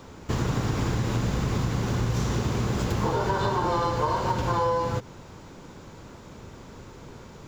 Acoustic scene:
subway